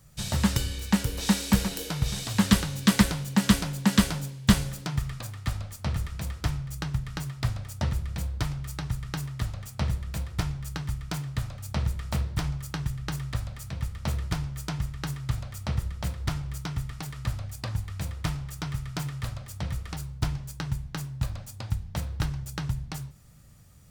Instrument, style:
drum kit, latin